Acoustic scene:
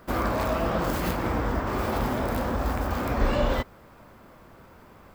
residential area